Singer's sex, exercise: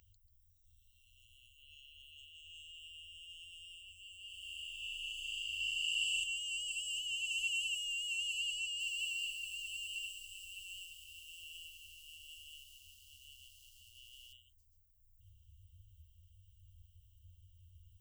male, scales